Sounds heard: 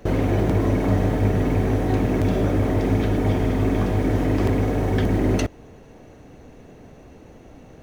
mechanisms